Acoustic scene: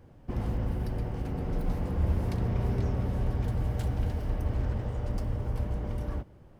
car